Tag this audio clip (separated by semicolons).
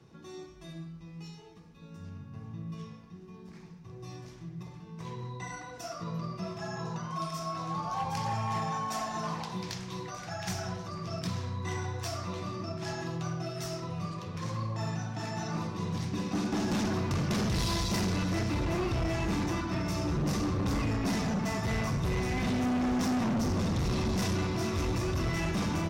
Galaxy-Nexus; rumble; concert; live-record; phone-record; Boris-Grebenshikov; wheeze; Grebenshikov; live